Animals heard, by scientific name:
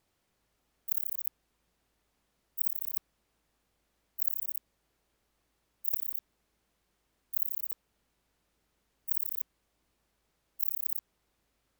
Pachytrachis gracilis